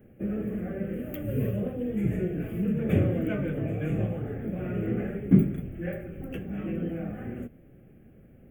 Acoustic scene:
crowded indoor